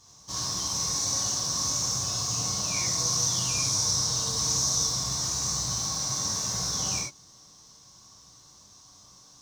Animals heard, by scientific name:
Magicicada tredecim